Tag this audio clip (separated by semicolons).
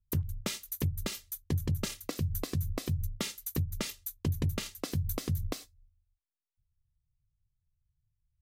break; drum-loop; groovy; breakbeat; dnb; drums